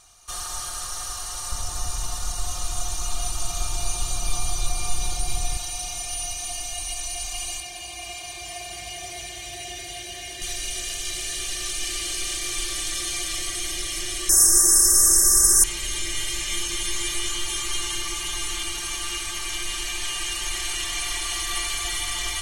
A high pitched computer glitch sound processed in Audacity (v. 2.3.3) using a little decay, some reverb, and a four-stage phaser before strecthing the whole thing to create an eerie sound
Soundscape, Computer, Ambience, Glitch, Technology, Eerie